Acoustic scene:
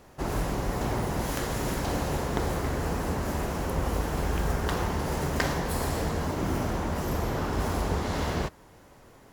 subway station